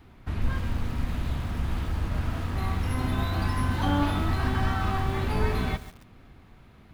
Recording of the carousel at the National Mall in DC.
carousel, merry-go-round, park, ride